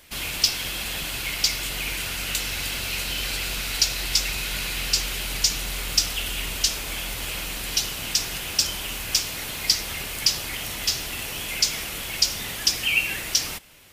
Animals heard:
Northern Double-collared Sunbird